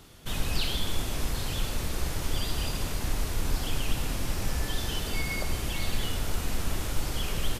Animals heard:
Hermit Thrush, Red-eyed Vireo